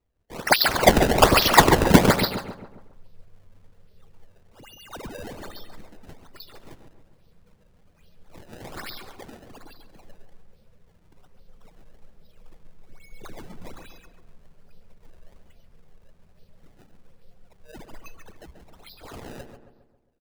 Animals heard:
Hermit Thrush, Mourning Warbler, Ovenbird, Red-eyed Vireo